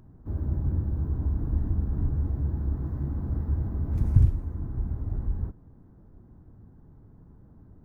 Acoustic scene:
car